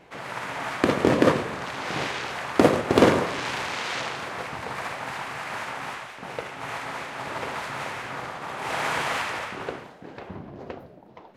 NYE Boom Firecrackers
explosion, firecrackers, fireworks, new, new-years-eve